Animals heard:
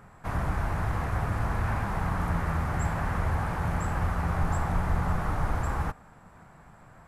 Black-capped Chickadee